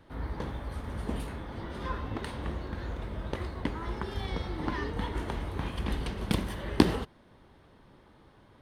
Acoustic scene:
residential area